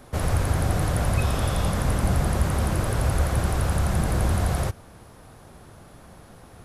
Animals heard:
Red-winged Blackbird